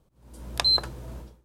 Power on
turning on power for PS5
power, recording